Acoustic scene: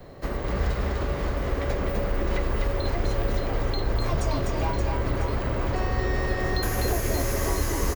bus